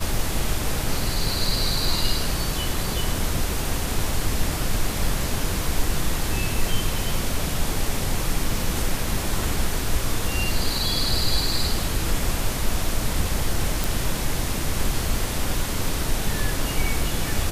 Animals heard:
Hermit Thrush, Pine Warbler